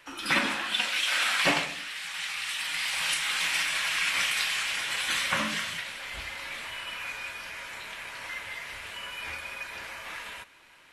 22.08.2010: about 20.30. the sound from the toilet in my flat. tenement on Gorna Wilda street in Poznan.
domestic-sound, field-recording, flat, pee, peeing, piss, poland, poznan, swoosh, tenement, water